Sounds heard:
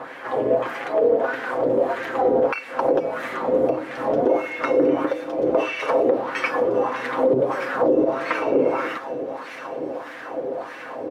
glass